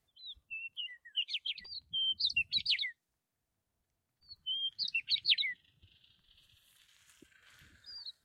A very clean recording of a sweet sounding chirping bird. Recorded in St. Augustine, Florida